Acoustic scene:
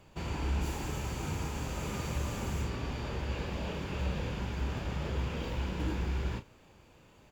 subway